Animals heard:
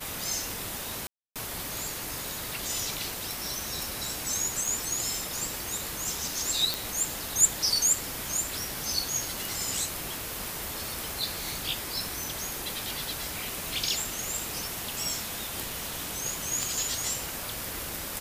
Meyer's Parrot, Red-cheeked Cordonbleu